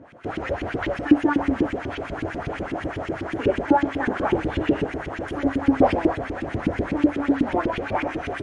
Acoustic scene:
subway